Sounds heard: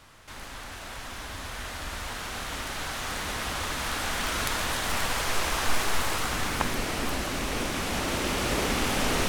rain, thunderstorm, water